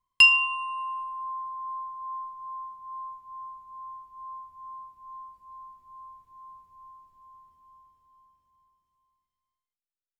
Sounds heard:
wind chime, chime, bell